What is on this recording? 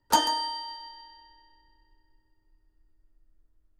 Toy records#04-D#3-03
Complete Toy Piano samples. File name gives info: Toy records#02(<-number for filing)-C3(<-place on notes)-01(<-velocity 1-3...sometimes 4).
instrument, keyboard, piano, sample, samples, toy, toypiano